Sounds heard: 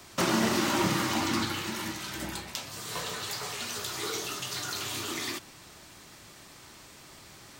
running water, toilet flushing